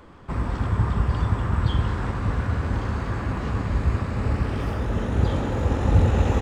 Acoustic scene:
residential area